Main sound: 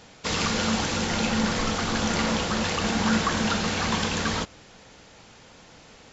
pump